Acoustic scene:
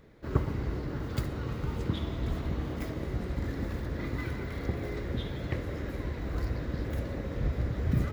park